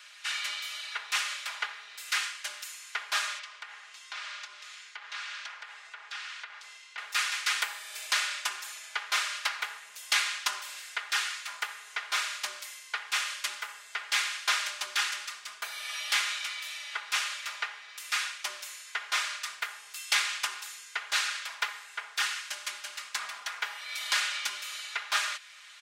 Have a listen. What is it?
Jazz-Drum-Beat-120-BPM